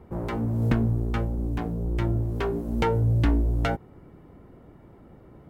A short cinematic music track that speeds up over time.
Enjoy!